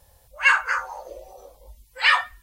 African Grey parrot making explosion sound
african, explosion, gray, grey, imitation